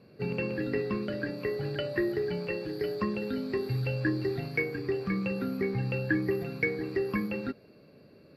Bells Loop
Dreamy Bells sequence with background insects and night sounds. Produced with Absynth 3, from Native Instruments.